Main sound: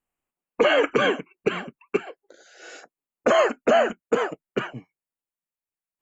cough